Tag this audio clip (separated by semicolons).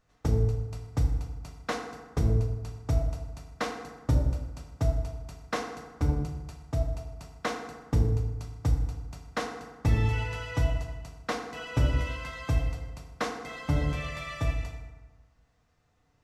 game; gamedev; gamedeveloping; games; gaming; indiedev; indiegamedev; loop; music; music-loop; Philosophical; Puzzle; sfx; Thoughtful; video-game; videogame; videogames